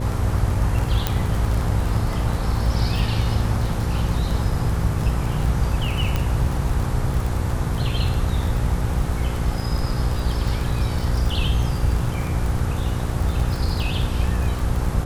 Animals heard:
Brown-headed Cowbird, Common Yellowthroat, Gray Catbird, Red-eyed Vireo